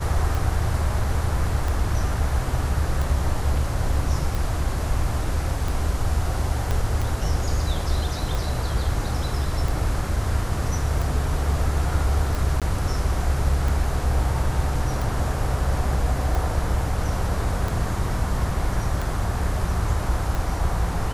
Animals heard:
American Goldfinch, Eastern Kingbird, unidentified bird